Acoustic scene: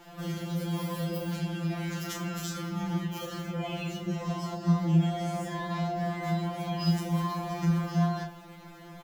cafe